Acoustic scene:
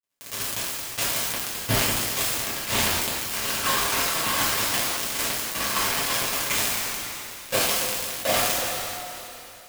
restroom